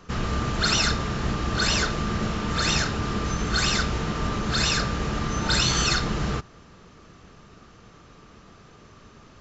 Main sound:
slide rail